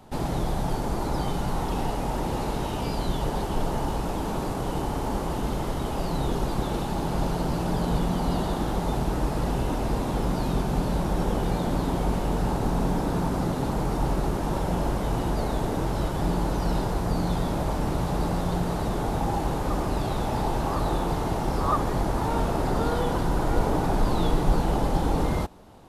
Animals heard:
Red-winged Blackbird